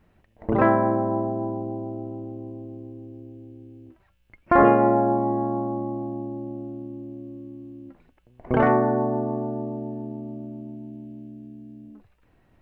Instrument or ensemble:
electric guitar